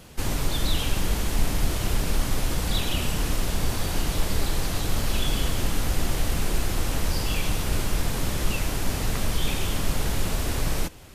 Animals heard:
Red-eyed Vireo